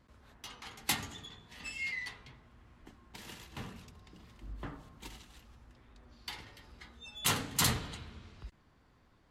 School locker sounds. Recorded with iphone. Edited in Logic.